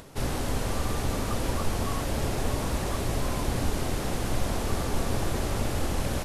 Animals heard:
Canada Goose